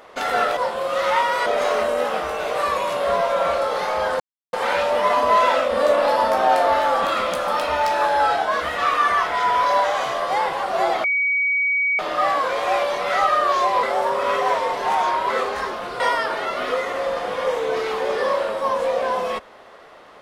Soccer stadium Booohh
Field recording of a Dutch soccer match at the Cambuur Stadium in Leeuwarden Netherlands.
crowd, football, footballmatch, match, public, soccer, stadium